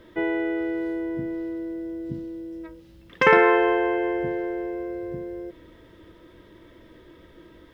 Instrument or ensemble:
electric guitar